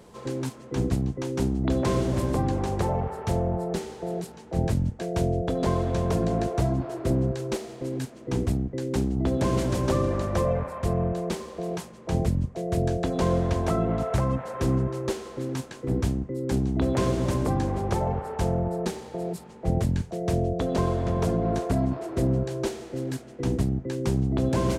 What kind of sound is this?
Waiting in the cartoon lounge for the airplane. Let's go on holidays!